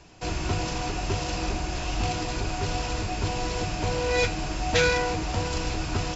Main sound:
slide rail